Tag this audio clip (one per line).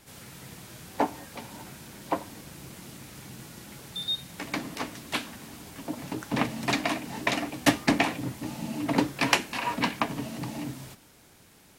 beeps
machine
electrical
mechanical
printer
electronic
click